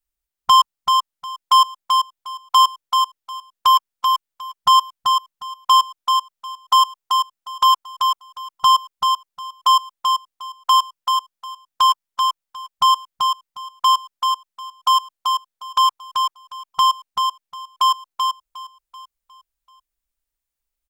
flat lining beeps
Hello I am an all around artist currently going to school for my Master's in Art Education. This is the first sound that I have created to represent the sounds of the heart monitor I was on due to seizures. Hope you like it.